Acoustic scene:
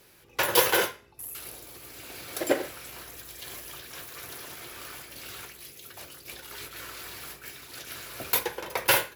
kitchen